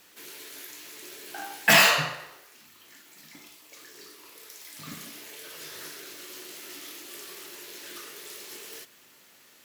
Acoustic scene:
restroom